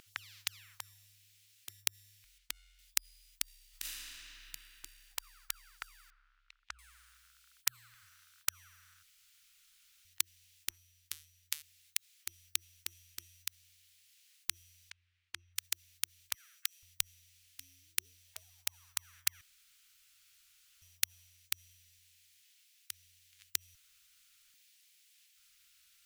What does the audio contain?
percussion made in BLOK modular. Kind of morphs around but plenty of bongos and some kind of shaker towards the end. You can maybe get a couple of claps out of the end part too. Sometimes sounds a little too FM-y (think Sega Genesis sounds) but others sound pretty organic imo